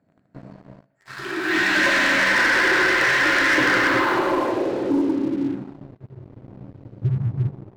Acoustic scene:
restroom